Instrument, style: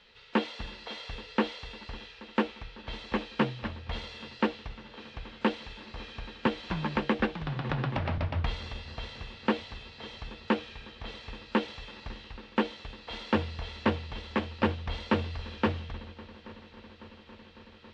drum kit, rock